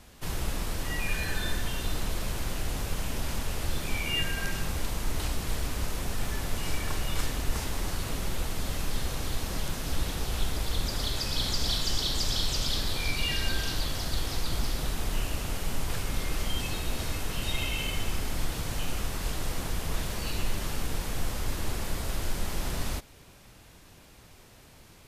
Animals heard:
Hermit Thrush, Ovenbird, Wood Thrush